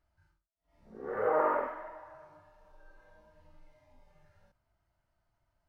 dinosaur1 reduced
Cry of a flying grey heron (see my recording dinosaur1) , with noise reduction and 75% delay. Really scaring!
heron, slowed, grey-heron, voice, delayed, dinosaur, bird, decelerated